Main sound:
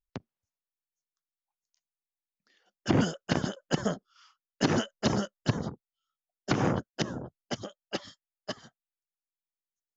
cough